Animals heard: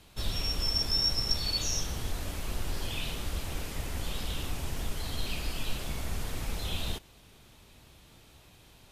Black-throated Green Warbler, Eastern Wood pewee, Red-eyed Vireo